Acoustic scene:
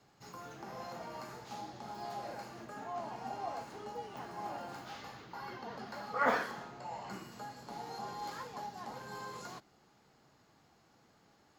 crowded indoor